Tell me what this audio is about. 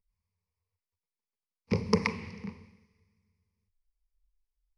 Body falls
An actor collapsing on a stage floor. Mostly thud, not much clothing noise.